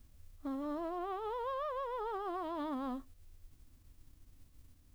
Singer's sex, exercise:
female, scales